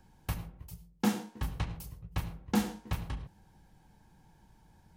Simple 80bpm drum loop with room reverb.
loop, room, beat, drums, drum